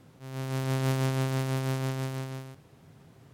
Retro Noise 01
Noise with low tapping sounds in between.
Thank you for the effort.
8bit, computer, cool, effect, game, old, original, retro, sample, school, sound, tune